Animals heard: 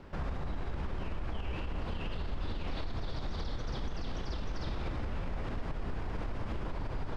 Eastern Wood pewee, Ovenbird, Scarlet Tanager